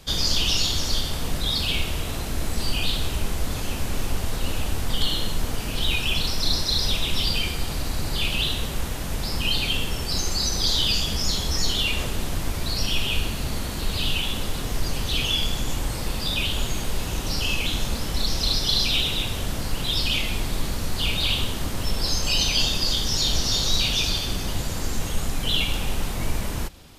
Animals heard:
Blackburnian Warbler, Indigo Bunting, Mourning Warbler, Pine Warbler, Red-eyed Vireo